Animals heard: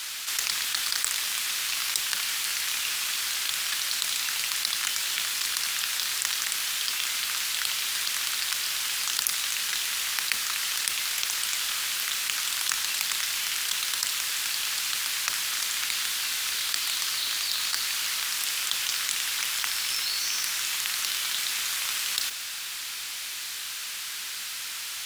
Black-throated Green Warbler, Ovenbird